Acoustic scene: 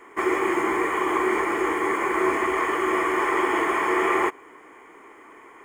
car